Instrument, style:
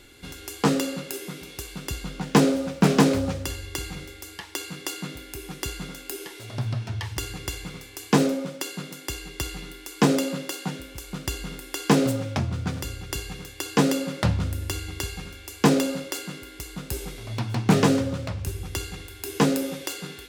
drum kit, afrocuban